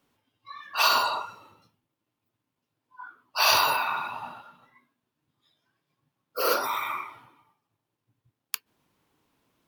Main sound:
sigh